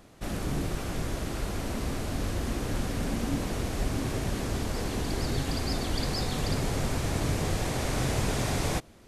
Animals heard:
Common Yellowthroat